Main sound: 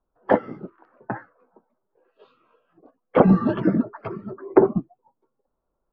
cough